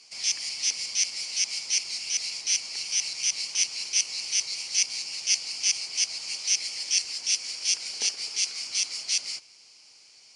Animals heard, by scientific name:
Cicada orni